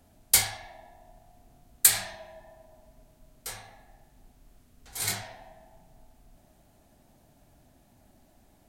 Coathanger on metal cage1
A metal coat hanger striking the cage of a fan but with lower recording sensitivity
clang, dong, metallic, ringing